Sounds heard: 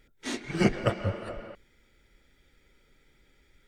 laughter, human voice